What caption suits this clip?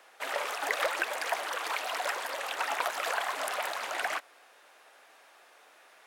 Small River 1 - Slow - Close
Collection of 3 places of a smaller river, sorted from slow/quiet to fast/loud.
each spot has 3 perspectives: close, semi close, and distant.
recorded with the M/S capsule of a Zoom H6, so it is mono compatible.
water-flowing, stream, water, perspectives